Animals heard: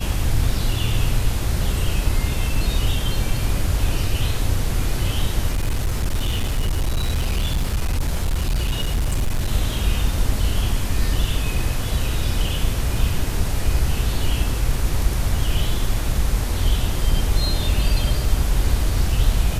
Hermit Thrush, Red-eyed Vireo